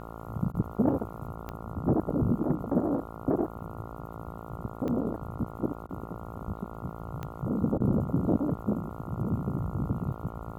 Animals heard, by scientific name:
Tettigettalna argentata